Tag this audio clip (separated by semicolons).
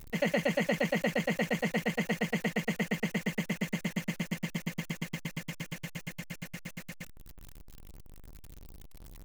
creepy; giggle; glitch; horror; laugh